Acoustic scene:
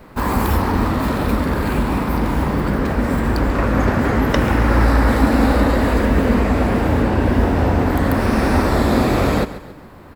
residential area